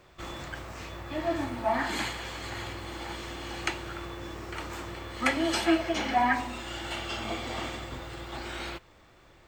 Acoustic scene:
elevator